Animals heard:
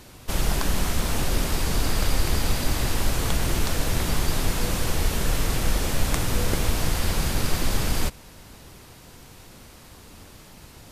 Dark-eyed Junco